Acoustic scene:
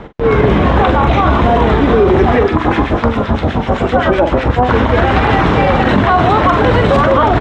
park